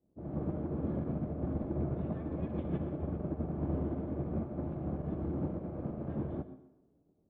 Ambience INT airplane flying german chatter 2
Ambience, INT, airplane, chatter, flying, german